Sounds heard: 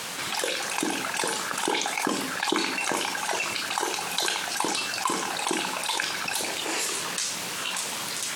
dog, domestic animals and pets, animal